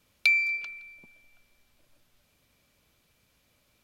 MUSIC BOX D 3
15th In chromatic order.
chimes, music-box